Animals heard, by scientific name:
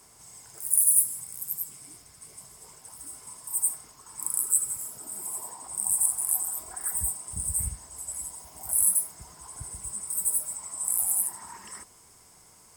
Amblycorypha oblongifolia